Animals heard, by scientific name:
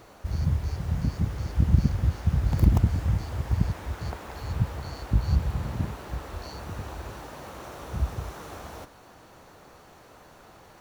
Cicada orni